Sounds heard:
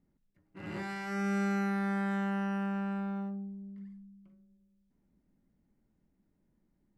bowed string instrument, musical instrument, music